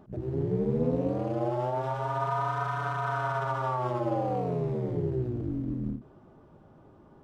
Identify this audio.
sound of my yamaha CS40M
synthesiser, fx, sound, sample